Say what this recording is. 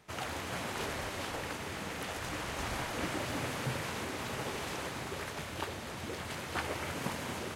el cantil sunset
Gentle waves on Cozumel Island in Mexico. The sun is setting and the birds are starting to get active.
ocean, waves, birds, sea, field-recording